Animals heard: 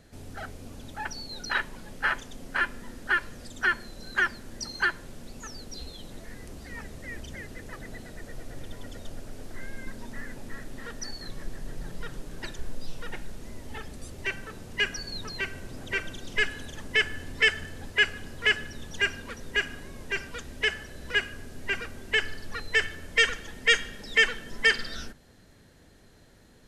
Erckel's Francolin, Warbling White-eye